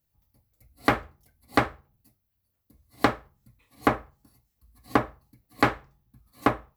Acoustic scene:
kitchen